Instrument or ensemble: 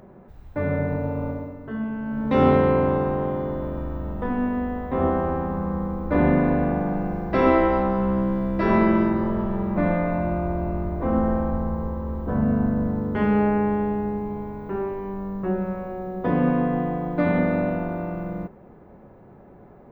solo piano